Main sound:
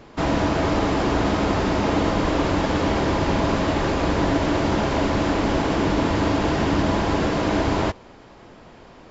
fan